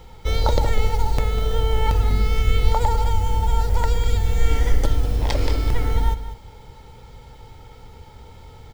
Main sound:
mosquito